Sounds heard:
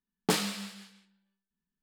snare drum, drum, percussion, musical instrument, music